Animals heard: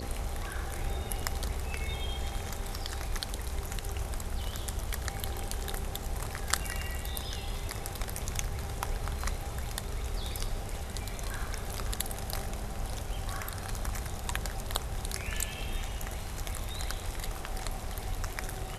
Blue-headed Vireo, Northern Cardinal, Red-bellied Woodpecker, Wood Thrush